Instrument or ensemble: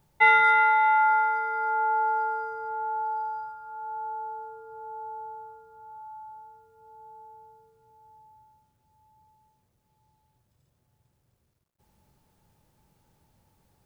tubular bells